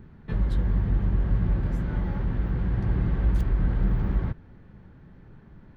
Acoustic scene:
car